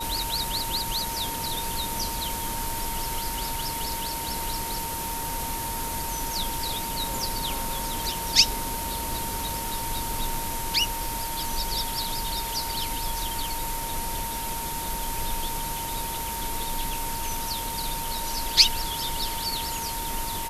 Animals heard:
Hawaii Amakihi, House Finch, Yellow-fronted Canary